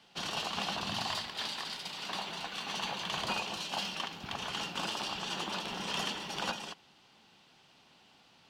Trolley empties slower
Walking along an uneven Pavement with a Metal Shopping Trolley containing Bottles and Cans for re.cycling.
Bottles, Cans, Noisy